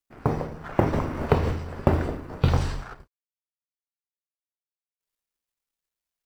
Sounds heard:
walk and footsteps